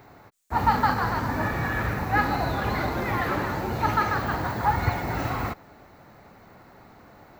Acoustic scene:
park